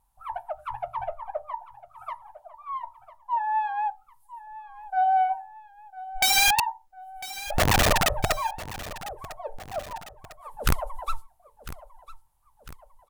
window finger rub
Rubbing a window with my own finger.